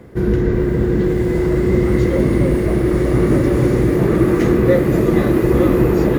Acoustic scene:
subway